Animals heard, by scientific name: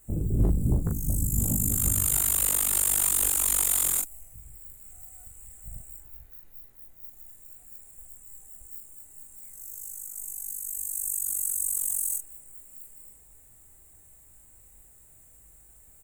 Tettigonia cantans